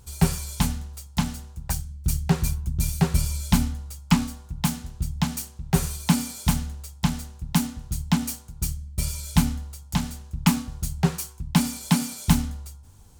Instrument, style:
drum kit, neworleans